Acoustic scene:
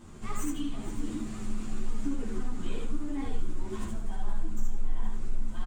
bus